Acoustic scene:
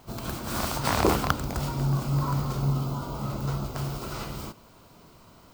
elevator